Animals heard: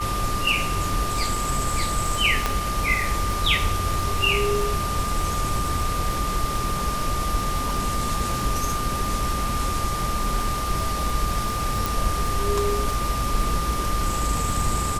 Streaked Saltator, White-tipped Dove, Yellow-faced Grassquit